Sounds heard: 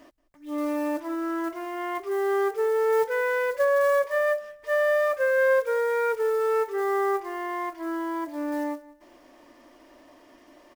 wind instrument and woodwind instrument, musical instrument, music